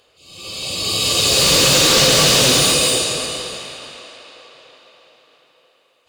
From my horror game "Black Rose". Ghost (Sullivan James) letting out a loud moan. This clip is heard during chases every time he's about to rush you.